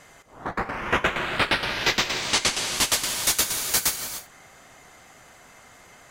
Snappy Noise Riser
effect, fx, riser, rising, sound-effect, sweep, sweeper, sweeping